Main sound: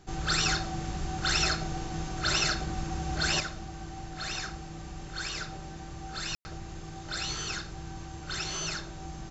slide rail